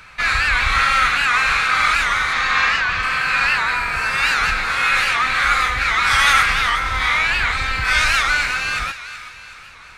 Murder Of Crows at Yellagonga
A loud and gregarious murder of crows! Recorded at Yellagonga Regional Park, Western Australia.
australia, birds, crows, field-recording, nature